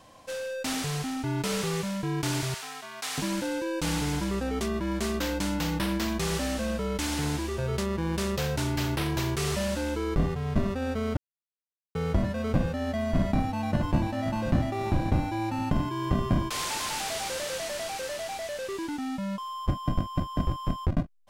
Pixel Song #14
Another piece of music. This time, I tried to actually have an ending, of sorts. Most of the time, I seem to create build up, or try to. But I haven't really focused on making an ending. Anyways, this is completely free, which means you can use it for any projects, or things that fit into that category.
short, pixel